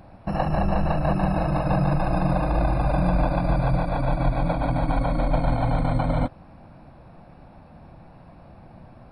Dark Shepard Tone 1
Descending Shepard tone created on Renoise DAW with the help of "mda Shepard" and few other modifications were applied. The sound was inspired by Hans Zimmer's Shepard Tone from the new Blade Runner 2049 track called "Furnace". I hope You use it well...